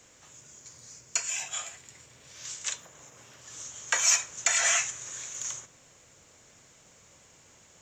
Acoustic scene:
kitchen